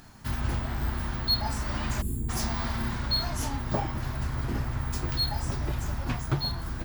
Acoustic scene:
bus